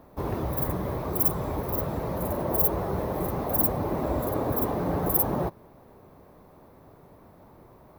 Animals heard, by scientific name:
Pholidoptera griseoaptera